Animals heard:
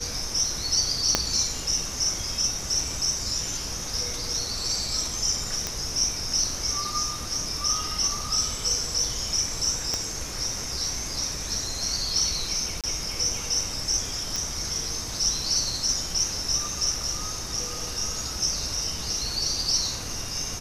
Undulated Tinamou, White-winged Becard, unidentified bird